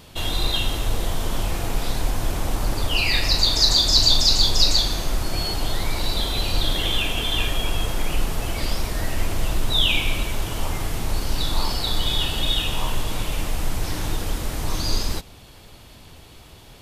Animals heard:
Ovenbird, Rose-breasted Grosbeak, Veery, White-throated Sparrow